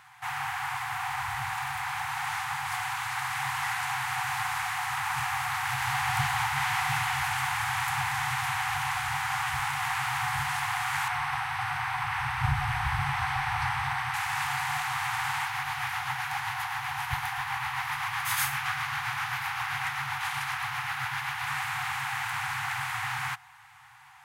stephanie - the storm 02 - feb 14 - South Portugal
wind, storm, ambient, field, recording